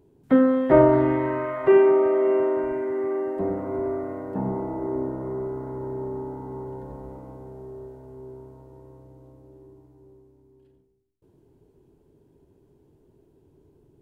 Short Piano Intro 4
Short simple Piano intro for various use in movies and games. You can find more like these in my pack "Piano Intros"
;) Thank you!
Tascam, Keys, Field-recorder, Beautiful, film, cinematic, movie, Ambiance, Background, recording, game, audacity, Piano, Short-film, music, dramatic, Tascam-DR40